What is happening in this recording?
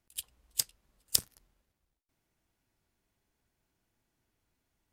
this is the sound of a (butane gas) lighter, with a crackling noise in the end.
gas, propane, fire, flame, flintstone, lighter